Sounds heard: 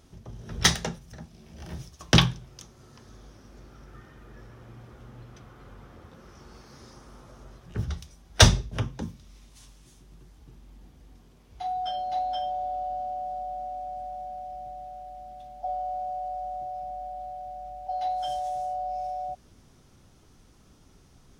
bell ringing, window open close